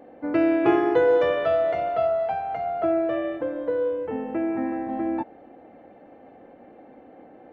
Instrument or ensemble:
solo piano